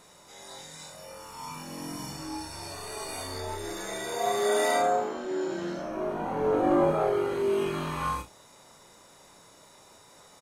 strange sound design, futuristic bassline (maybe). Final step of processing of the bunker bar sample in Ableton.
Sadly dont remember what effect I put here ...